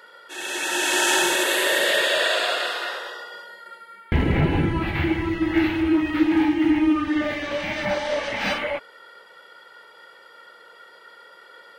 Remix of sound effects to provide a jump scare for a Halloween prop